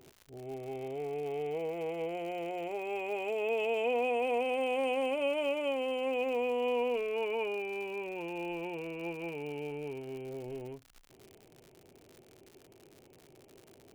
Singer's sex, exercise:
male, scales